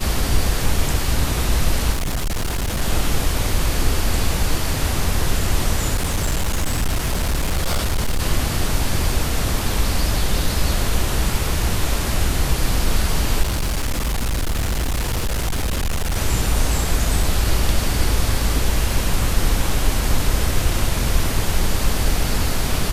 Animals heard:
Blackburnian Warbler, Common Yellowthroat, Dark-eyed Junco